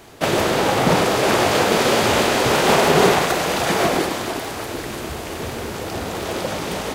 ambient Norway Nyksund shore waves hitting rocks close perspective stereo ORTF 8040
This ambient sound effect was recorded with high quality sound equipment and comes from a sound library called Harbours Of Norway which is pack of 25 audio files with a total length of 167 minutes.
ambient, harbour, myre, ocean, shore, waves